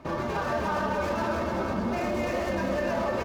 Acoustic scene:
cafe